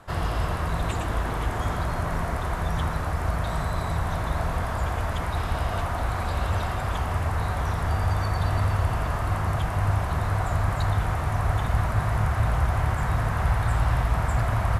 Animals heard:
Common Grackle, Red-winged Blackbird, Song Sparrow, Tufted Titmouse